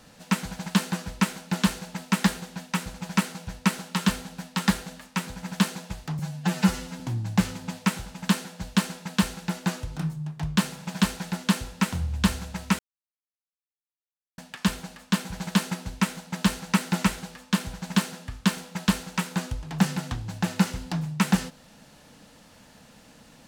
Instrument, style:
drum kit, neworleans